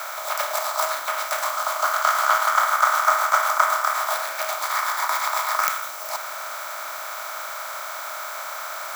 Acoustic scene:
restroom